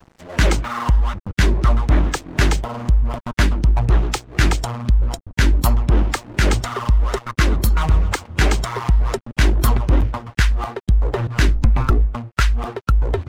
Vocal Like Beats 2
A beat that contains vocal-like formants.
Complex, Filter, Vocal-like, Beat, formant